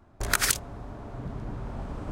parking meter ticket coming out of machine
meter, parking, ticket